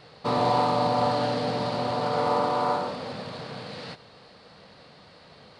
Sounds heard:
train, rail transport, vehicle